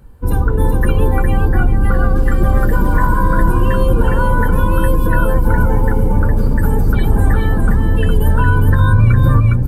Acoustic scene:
car